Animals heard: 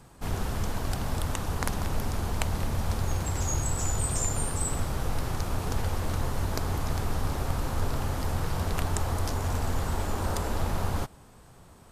Blackburnian Warbler